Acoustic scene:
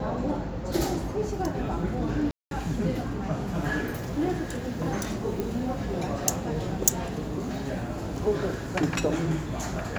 restaurant